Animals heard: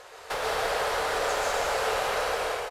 Rufous-capped Warbler